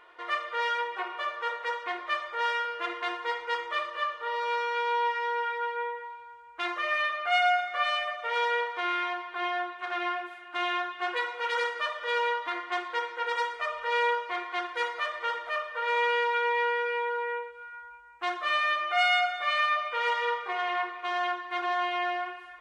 Last Post 3
A stereo recording of a bugler rehearsing the Last Post in a hall.Mixdown from two recordings, both of which had a squeaky self closing door noise present.This version was submitted in response to a request to remove traffic rumble. Zoom H2 front on-board mics.
commemoration, military, ultimate-sacrifice